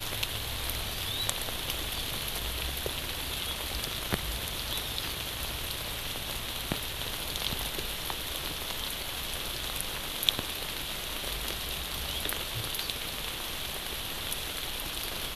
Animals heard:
Hawaii Amakihi